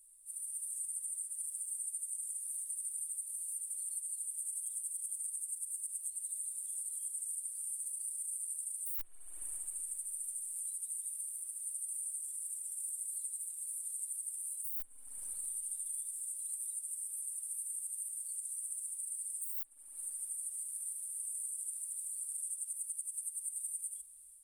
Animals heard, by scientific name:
Poecilimon affinis